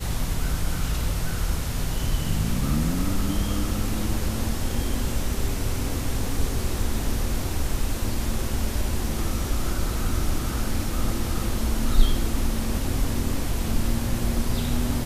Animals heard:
American Crow, Blue Jay, Blue-headed Vireo